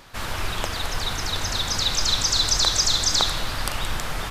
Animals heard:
Ovenbird, Red-eyed Vireo